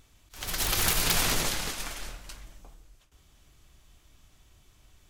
Umbrella shake1
Sound of ubrella shaking
noises, egoless, sounds, umbrella, vol, 0, natural